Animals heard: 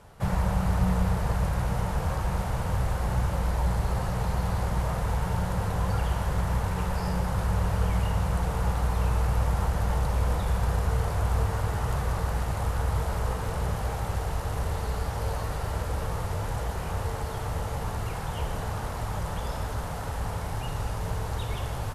Gray Catbird